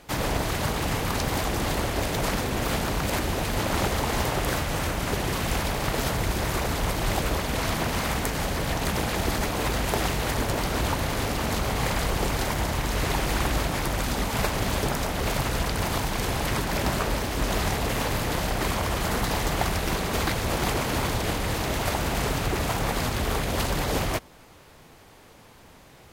Short recording of a weir in Hannover. The river Leine was pretty full, when I did this recording near the Leineinsel in the south of the town in February 2008. OKM II microphones with the A3 adapter and the iRiver ihp-120. The microphones were placed on a wall, because of the wind.
The amazing thing is this geotagging thing! I made a mark right on the spot.
stream, water, river, weir, splash, flickr, field-recording